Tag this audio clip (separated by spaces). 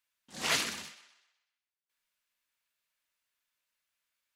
water Whoosh swish